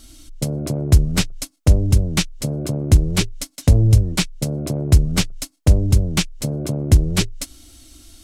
Bass loops 086 with drums short loop 120 bpm
120, 120bpm, bass, beat, bpm, dance, drum, drum-loop, drums, funky, groove, groovy, hip, hop, loop, loops, onlybass, percs, rhythm